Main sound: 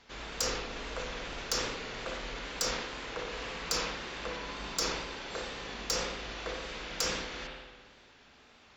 valve